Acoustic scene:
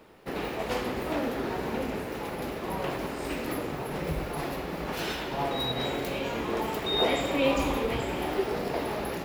subway station